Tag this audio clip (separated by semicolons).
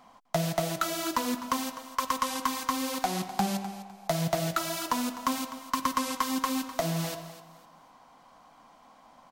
lead; synth; pluck; bigroom; drop